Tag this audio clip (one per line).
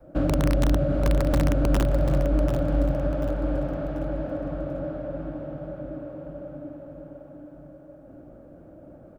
reverb
ambient
dark
experimental
atmosphere